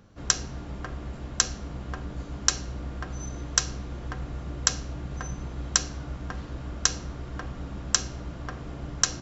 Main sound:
valve